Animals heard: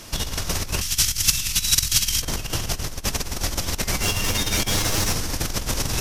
Hermit Thrush, Scarlet Tanager